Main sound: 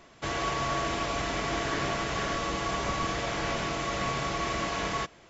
fan